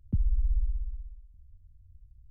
ms-kick 4
Percussion elements created with the Korg MS-2000 analog modeling synthesizer for the album "Low tech Sky high" by esthing on Friskee Media
kick, analog, modeling, percussion, synthesizer, raw